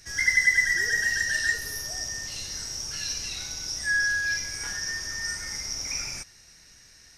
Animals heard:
Amazonian Motmot, Black-faced Antthrush, Cinereous Tinamou, Hauxwell's Thrush, Plumbeous Pigeon, White-throated Toucan